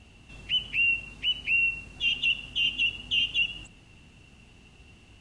Song thrush singing it's heart out.